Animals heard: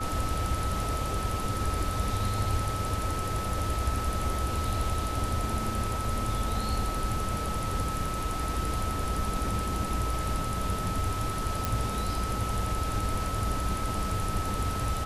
Eastern Wood-Pewee